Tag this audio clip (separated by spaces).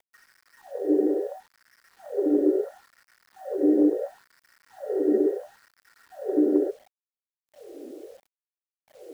ambient atmosphere drone multisample